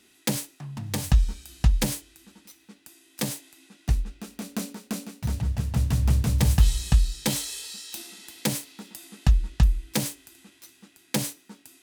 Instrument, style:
drum kit, rock